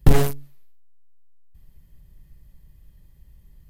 A synthesized horn or trumpet blast being distorted by a modified "My First Pianola" electronic children's toy. The note was originally C